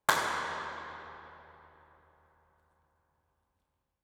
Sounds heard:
clapping, hands